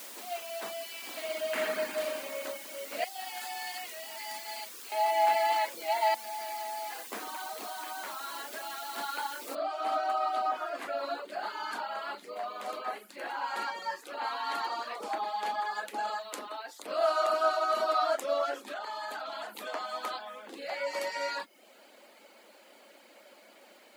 traditional song performed live.
recorded may 2002 in yekaterinburg on minidisc with Soundman binaural microphones
field-recording, folk-song, ural, yekaterinburg